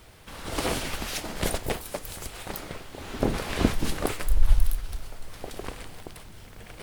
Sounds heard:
zipper (clothing), domestic sounds and home sounds